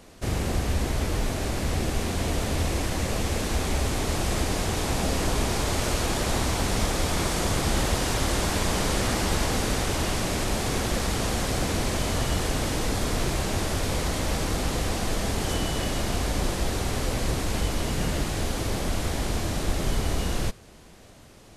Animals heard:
unidentified bird